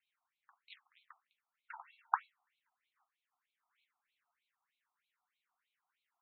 A pack of Rips and Tears recorded with a Beyer MCE 86N(C)S.
I have used these for ripping flesh sounds.
Enjoy!
flesh, tear, rip